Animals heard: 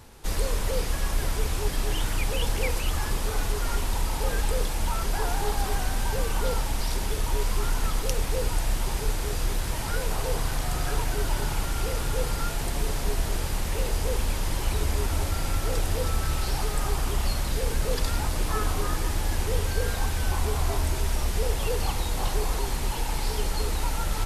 Common Bulbul, Red-eyed Dove